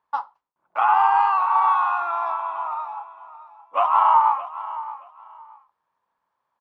Sebastian Denzer - Scream
Scream of pain, falling or other emotions of a character in a war video game.
anger, animal, cartoon, character, english, game, game-voice, language, scream, shout, speak, violence, violent, vocal, voice